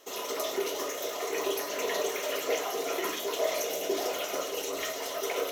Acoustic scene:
restroom